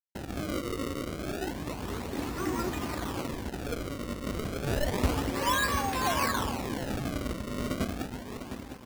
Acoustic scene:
park